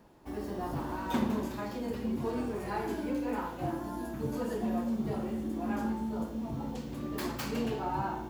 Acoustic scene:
cafe